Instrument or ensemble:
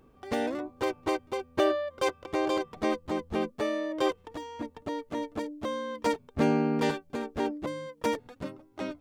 acoustic guitar